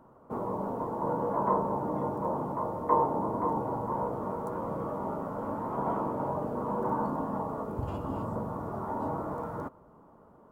BB 0102 suspender 01
Contact mic recording of the Brooklyn Bridge in New York City, NY, USA. This is one of the first suspender cables accessible from the pedestrian walkway on the Brooklyn side. Most of the stimulus is automotive traffic. Recorded April 11, 2011 using a Sony PCM-D50 recorder with Schertler DYN-E-SET wired mic attached to the cable with putty.
contact, contact-microphone, field-recording, metal, microphone, Sony, wikiGong